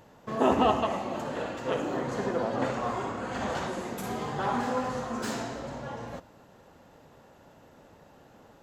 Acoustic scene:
cafe